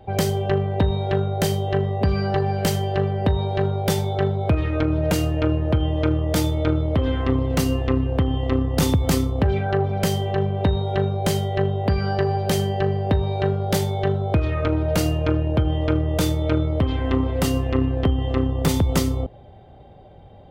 80s retrowave loop made in FL Studio.
80s, adventure, background, bass, beat, bell, cinematic, drama, dramatic, drum, drums, film, game, hope, intro, loop, movie, music, retro, retrowave, series, snare, soundtrack, synth, television, theme, video